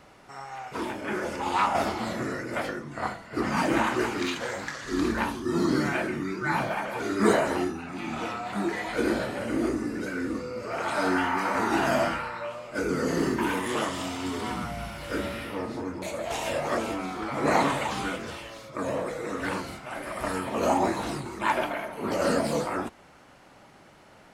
Zombie Group 8A
Multiple people pretending to be zombies, uneffected.